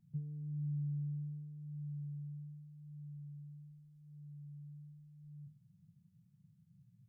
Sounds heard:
bass guitar, guitar, plucked string instrument, musical instrument, music